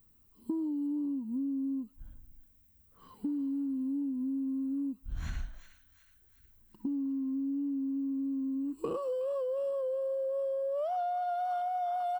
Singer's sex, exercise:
female, long tones